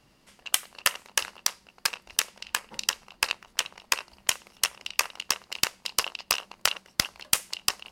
This is one of the sounds producted by our class with objects of everyday life.